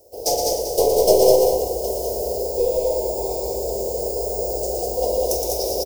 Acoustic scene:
elevator